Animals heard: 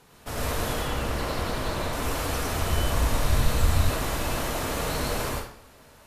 Mountain Chickadee